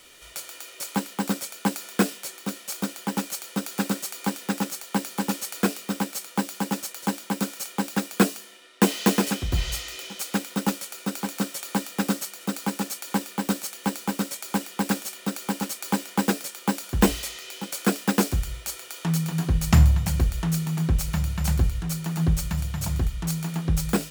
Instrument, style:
drum kit, jazz